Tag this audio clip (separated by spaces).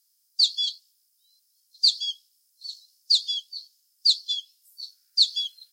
birdsong field-recording